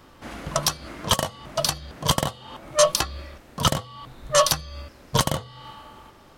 The flap of a parking meter is opened and then closed again.
flap, paking-meter, squeaking